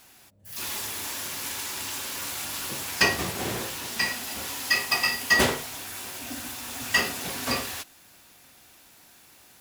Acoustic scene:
kitchen